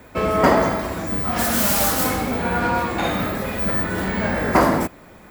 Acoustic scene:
cafe